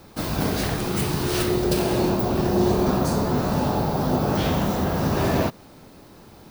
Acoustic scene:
elevator